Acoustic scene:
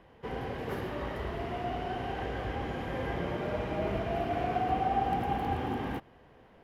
subway station